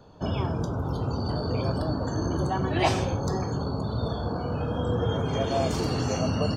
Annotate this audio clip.
personas esquina club comercio SIBGA
Sonido de conversacion, registrado en el Parque Santander, Cl. 36 #191, Bucaramanga, Santander. Registro realizado como ejercicio dentro del proyecto SIAS de la Universidad Antonio Nariño.
conversation